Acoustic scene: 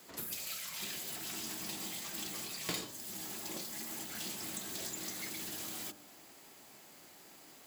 kitchen